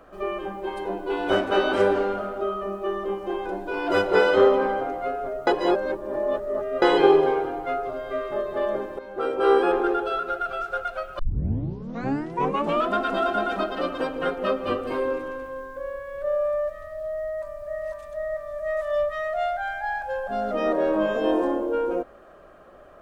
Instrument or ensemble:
wind octet